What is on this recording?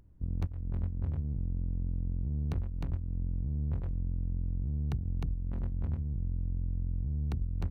Robot marche 20
Marching robots, they weren't that terrible, but I still snuck out to the cave. Op-z experiments
android, automation, command, conveyor, cyborg, droid, electronic, interface, machine, Marche, music, opz, robot, robotic, spaceship, transporter